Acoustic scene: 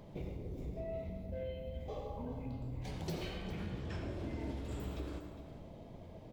elevator